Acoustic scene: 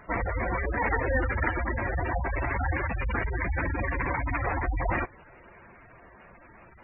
park